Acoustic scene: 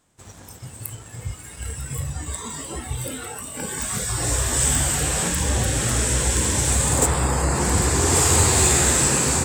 street